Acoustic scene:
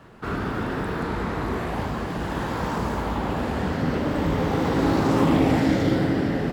street